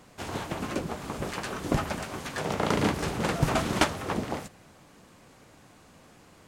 windy tent
Microphone inside an old fabric tent with wooden tent pegs. Vibrations under the desert wind.
Palmyre, Syria, 2007.
Recorded with stereo XY Audiotechnica AT822 microphone
Recorded on Tascam DAP1
gusts, inside, tent, wind, windy